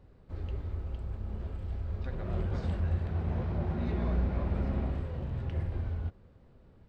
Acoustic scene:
bus